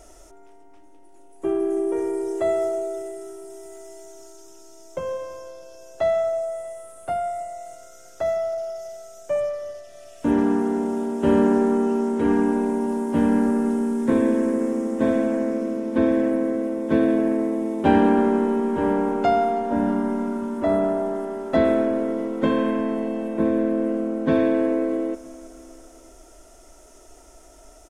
March Cloud #17
grand, melancholic, piano, film, cloud, ost, mellow, anime, tragedy, ableton, cinematic, keyboard, slow, soundtrack, movie, march, background, sad